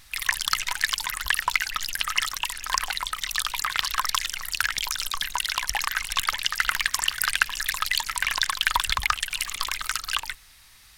saddle mountain stream
A small stream flowing down some rocks making a pleasant sound.Recorded with Zoom H4 on-board mics.
field-recording, flow, geotagged, liquid, nature, stream, trickle, water